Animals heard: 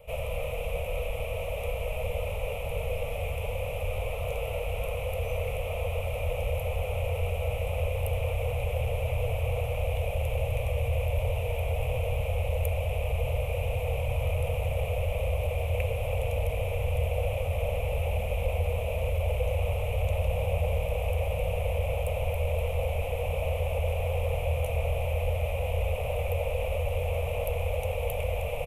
Canada Goose